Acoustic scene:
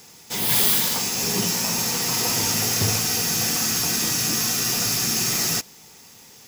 restroom